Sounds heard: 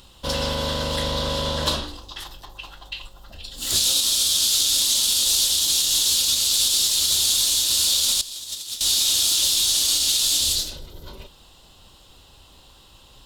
microwave, running water